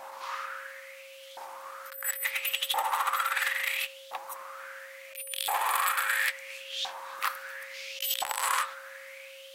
MySounds GWAEtoy CoinRecording
TCR, recording, field